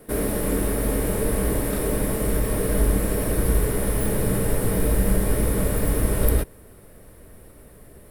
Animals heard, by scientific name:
Isophya longicaudata